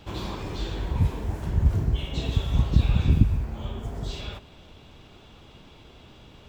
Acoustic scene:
elevator